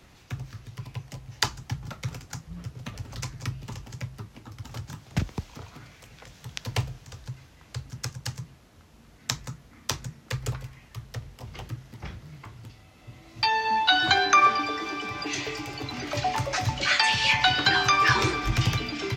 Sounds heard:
keyboard typing, phone ringing